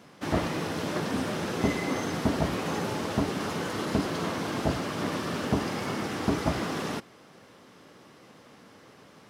The escalator at Sainsbury's. Recorded with a Zoom H1n on location.